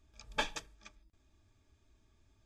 Radio band switch 04 mic
recorded sound of the band changing switch, the same old radio. ITT.
AM, effect, switch